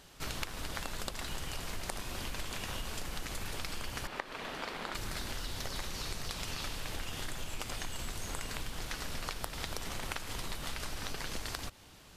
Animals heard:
Blackburnian Warbler, Ovenbird